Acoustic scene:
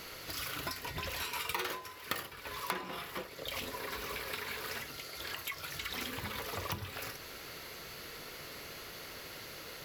kitchen